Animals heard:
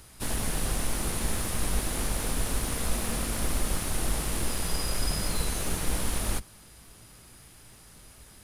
Black-throated Green Warbler